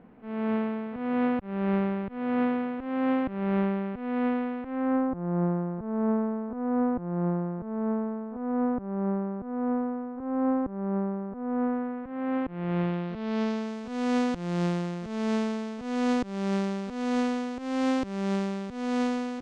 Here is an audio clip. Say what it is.
This is a little piece I created in FL studio after messing around with the stock synth plug-in. I felt as though someone can use it for a multitude of reasons.